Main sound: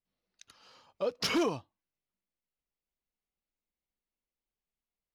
sneeze